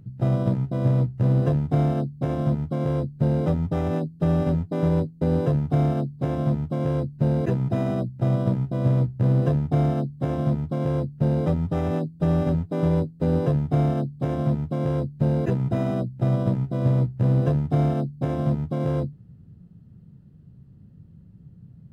8 bit game loop 003 simple mix 4 long 120 bpm
beat, music, loops, electro, gameloop, gameboy, loop, nintendo, 8bit, drum, 120, electronic, josepres, 8-bits